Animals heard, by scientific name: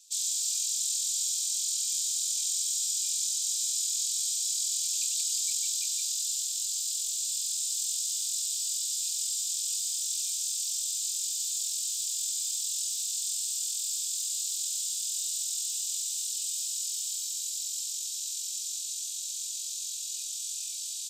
Neotibicen lyricen